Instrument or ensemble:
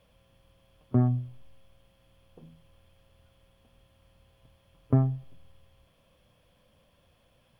electric guitar